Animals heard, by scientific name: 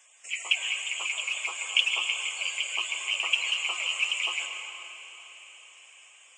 Boana faber, Dendropsophus minutus, Leptodactylus latrans, Physalaemus cuvieri, Sphaenorhynchus surdus